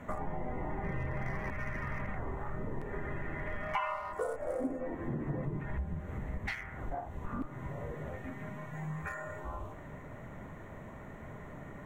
bas gdwl hit
quiet lowercase sound